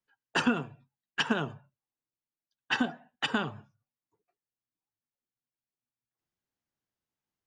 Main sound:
cough